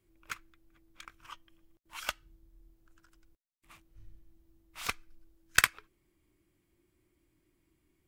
Sound of taking cassette out from box. (Multiple takes)
box, cassette, foley